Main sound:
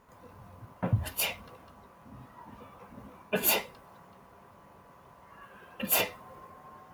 sneeze